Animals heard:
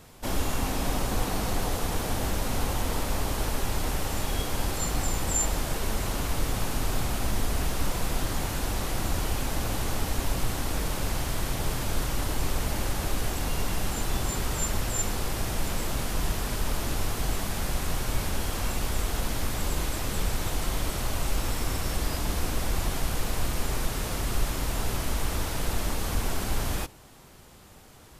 Black-throated Green Warbler, Golden-crowned Kinglet, Hermit Thrush